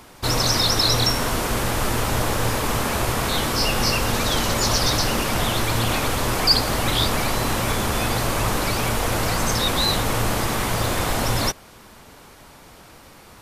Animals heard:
Dusky Flycatcher, Fox Sparrow, MacGillivray's Warbler, Mountain Chickadee, Western Tanager